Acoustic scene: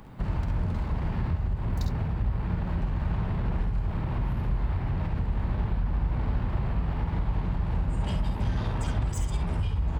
car